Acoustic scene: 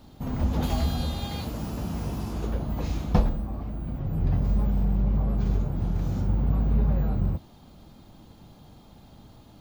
bus